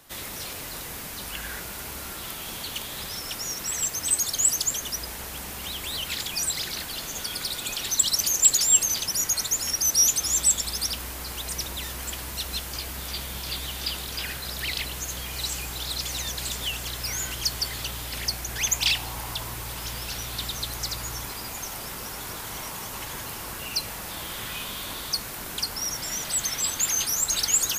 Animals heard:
Mariqua Sunbird, White-browed Sparrow-Weaver